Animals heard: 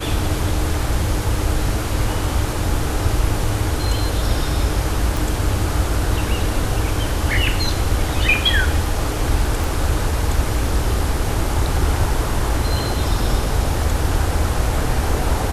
Eastern Towhee, Gray Catbird, Red-eyed Vireo